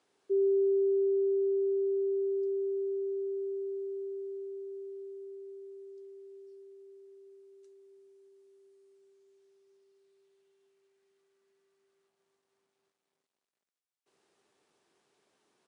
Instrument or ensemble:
vibraphone